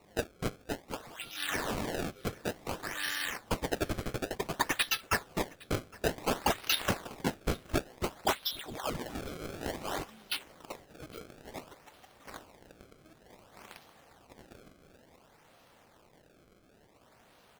call from the Helmeted Guineafowl (Numida meleagris), the best known of the guineafowl bird family, Numididae. I would describe this sound as 'unpleasant' but hey... Recorded with a Cannon camcorder